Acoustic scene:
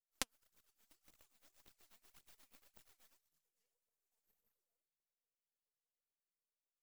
restroom